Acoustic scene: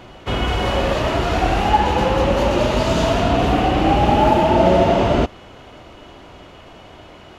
subway station